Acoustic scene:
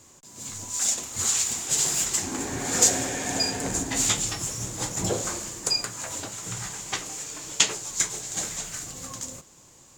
elevator